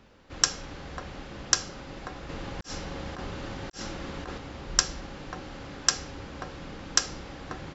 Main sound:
valve